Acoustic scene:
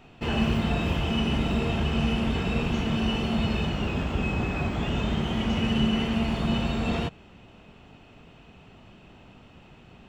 subway